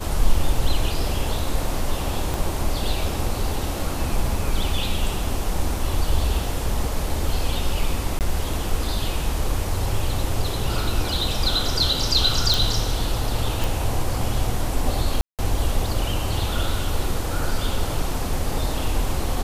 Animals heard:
American Crow, Ovenbird, Red-eyed Vireo, Tufted Titmouse